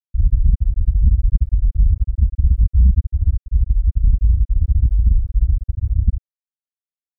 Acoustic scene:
car